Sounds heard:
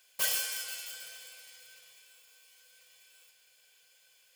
hi-hat, cymbal, percussion, musical instrument, music